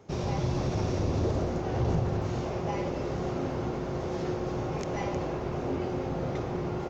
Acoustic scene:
subway